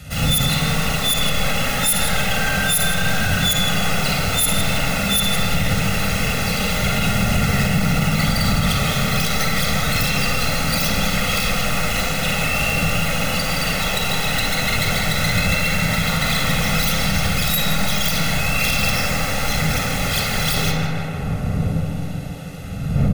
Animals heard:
Blue-naped Mousebird, Pygmy Batis, White-browed Sparrow-Weaver